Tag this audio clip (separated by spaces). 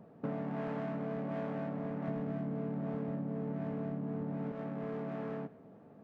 ambient atmosphere digital sound-design synthesizer